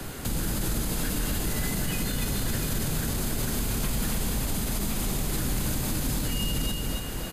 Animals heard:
Hermit Thrush, Red-winged Blackbird